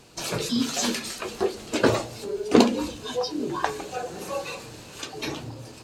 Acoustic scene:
elevator